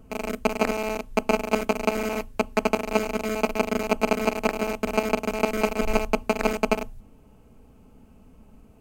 MobilePhone MagneticInt PartII
Second section of an Iphone 4 cycling while attached to a dock, (some kind of unshielded Sony alarm/personal stereo). Recorded with Edirol R-05. Some distortion. Unprocessed. Hotel room ambience. Full version is posted as well.